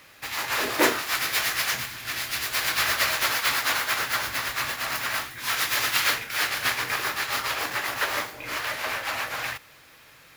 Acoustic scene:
restroom